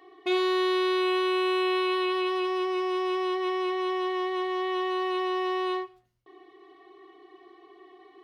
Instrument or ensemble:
saxello